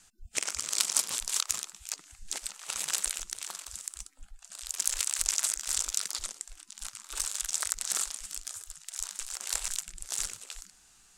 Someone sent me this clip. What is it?
step on fallen-leaf
some step or fallen leaf
fallen-leaf, flatten, step